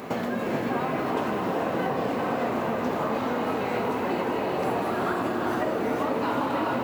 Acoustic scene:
crowded indoor